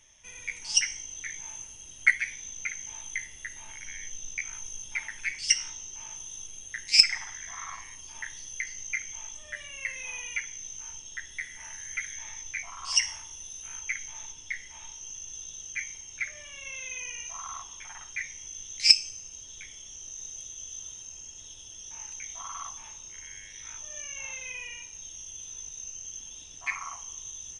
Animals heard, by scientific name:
Dendropsophus minutus, Phyllomedusa sauvagii, Physalaemus albonotatus, Pithecopus azureus, Scinax fuscovarius